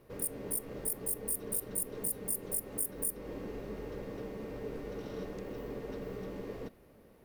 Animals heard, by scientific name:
Pholidoptera aptera